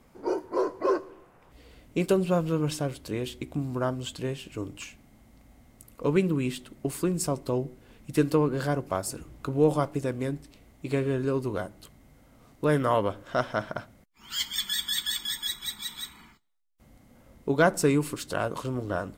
21 Renato Mendes Mod 4 exer 4
work, music